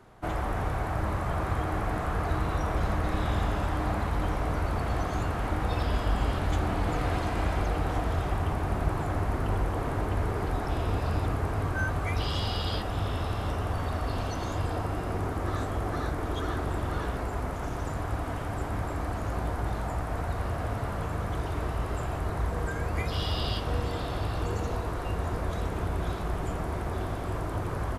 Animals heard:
American Crow, Black-capped Chickadee, Common Grackle, Mourning Dove, Red-winged Blackbird, unidentified bird